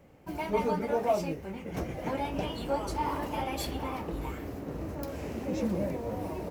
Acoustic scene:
subway